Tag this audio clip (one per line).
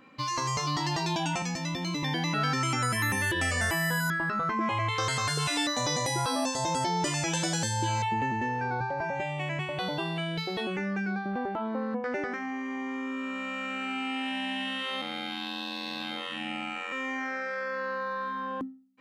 4voice
Arp2600
Bach
Baroque
fold
Fugue
Gmajor
intellijel
Modular